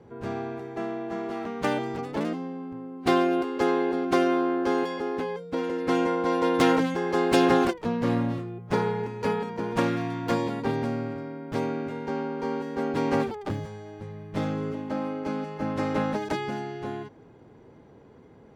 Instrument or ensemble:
acoustic guitar